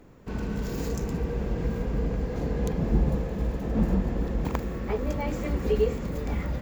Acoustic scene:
subway